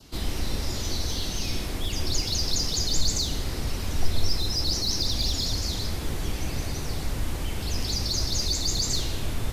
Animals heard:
Chestnut-sided Warbler, Eastern Wood pewee, Ovenbird, Scarlet Tanager